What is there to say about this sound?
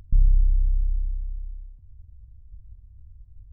Sub Mania 01
SUB BASS SUBBASS
bass, sub, subbass